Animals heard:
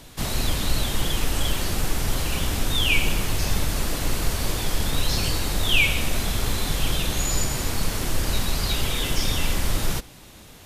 Black-capped Chickadee, Eastern Wood pewee, Red-eyed Vireo, Veery